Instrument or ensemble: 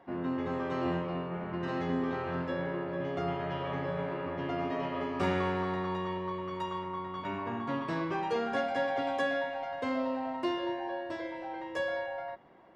solo piano